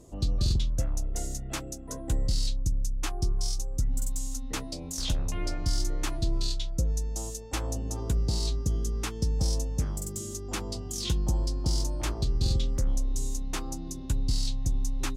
A short loop cut from my latest project. 160 BPM key of A.
Music, 160, Bass, Synth, Loop, BPM, Beat, Zen, Drums